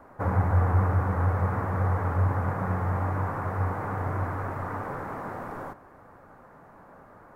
KELSOT12 longer slide hydrophone deeper
Booming sound created via an avalanche on Kelso Dunes recorded on hydrophone buried in dune.
california, mojave-desert, musical, sand